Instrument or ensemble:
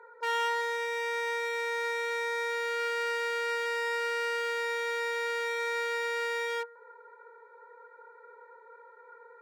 flute